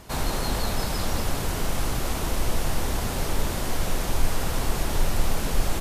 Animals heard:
Yellow-rumped Warbler